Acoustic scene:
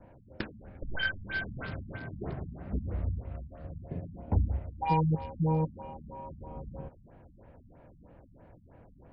elevator